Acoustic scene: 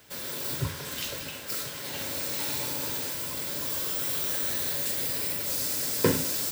restroom